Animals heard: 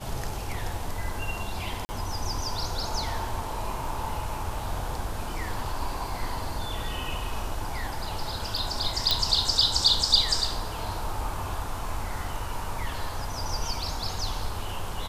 Chestnut-sided Warbler, Ovenbird, Pine Warbler, Scarlet Tanager, Veery, Wood Thrush